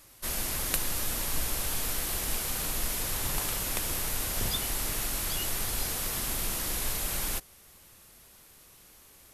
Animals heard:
Hawaii Amakihi